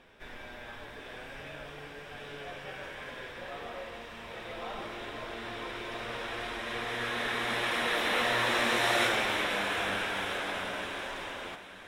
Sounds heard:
engine